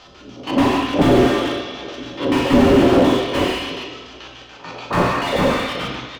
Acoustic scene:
kitchen